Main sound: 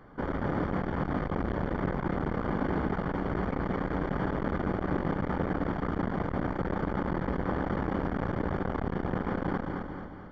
pump